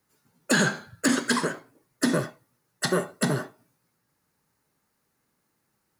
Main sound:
cough